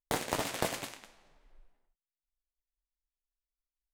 Explosion from a multi-shot firework on Nov 5 2020. Recorded both "hot" and "cold" (i.e backup recording). This is the "cold" (crisp, clear and snappy - no clipping and recorded within a sensible average gain).
A brief sight of the firework was quite a beautiful array of splashing hazy colours and heady explosions.
A part of a package of explosions I intend to release!
kaboom, explosive, sparkly, boom, bang, explosion, sfx, multi-shot, firework